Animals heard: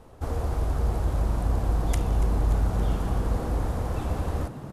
Yellow-bellied Sapsucker